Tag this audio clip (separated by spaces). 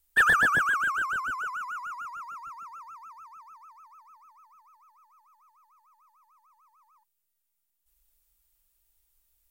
frequency-modulation oscillator digital Reason LFO FX